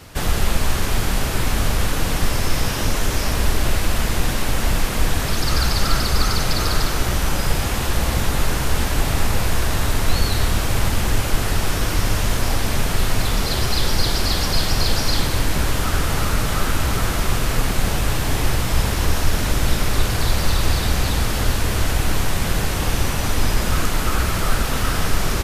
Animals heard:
American Crow, Black-throated Green Warbler, Dark-eyed Junco, Eastern Wood pewee, Northern Parula, Ovenbird